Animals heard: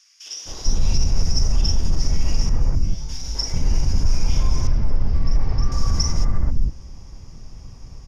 Buff-breasted Wren, Dusky-capped Greenlet, Hauxwell's Thrush, Screaming Piha